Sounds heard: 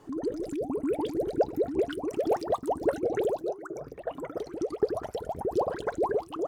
gurgling, water